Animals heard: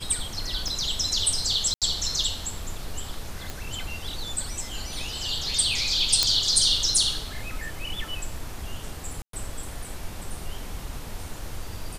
Black-throated Green Warbler, Ovenbird, Swainson's Thrush, Unknown Mammal, Wood Thrush